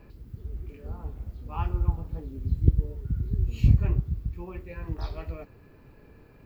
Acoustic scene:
park